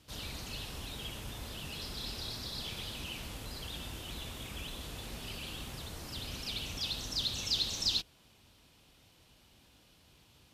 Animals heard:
Mourning Warbler, Ovenbird, Red-eyed Vireo